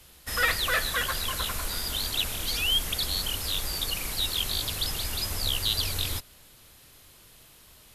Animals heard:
Erckel's Francolin, Eurasian Skylark